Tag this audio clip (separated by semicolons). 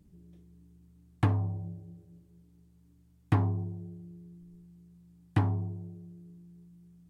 gong; percussion; ambient; field-recording; wind